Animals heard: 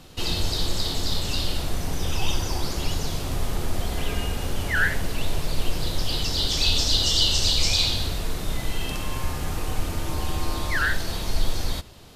Chestnut-sided Warbler, Ovenbird, Scarlet Tanager, Veery, Wood Thrush